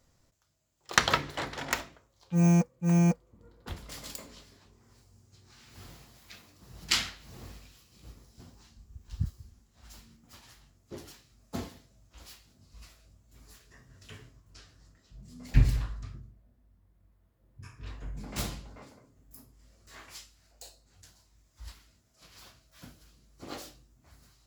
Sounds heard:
door open close, footsteps, light switch, phone ringing, window open close